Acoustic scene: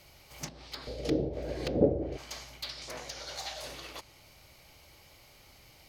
restroom